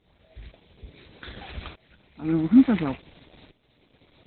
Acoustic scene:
park